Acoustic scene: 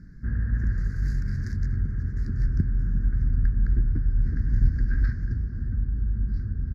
car